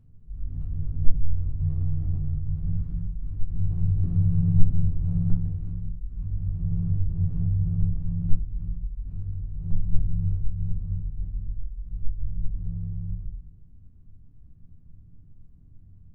Machinery BN
Various artificially created machine or machinery sounds.
Made on Knoppix Linux with amSynth, Sine generator, Ladspa and LV2 filters. A Virtual keyboard also used for achieving different tones.
Machinery, Machine, Mechanical, SyntheticAmbience, Factory